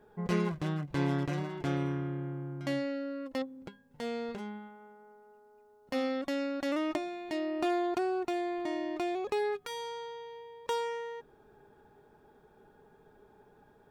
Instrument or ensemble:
acoustic guitar